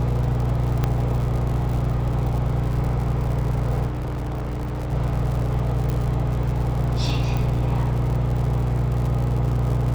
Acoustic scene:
elevator